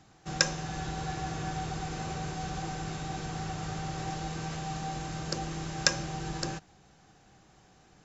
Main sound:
valve